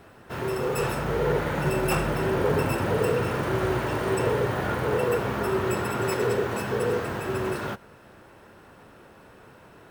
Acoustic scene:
residential area